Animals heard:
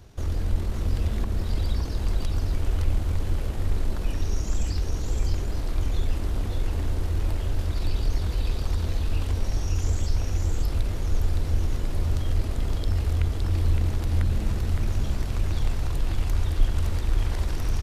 American Redstart, Magnolia Warbler, Northern Parula, Ovenbird, Red-eyed Vireo